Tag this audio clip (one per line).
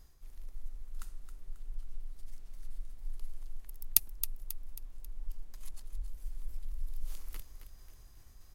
ambience
branch
crack
crackle
crunch
field-recording
Nature
snap
snapping
tree
trees
twig
twigs